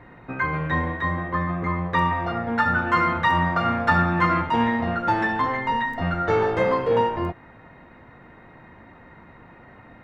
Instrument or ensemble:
solo piano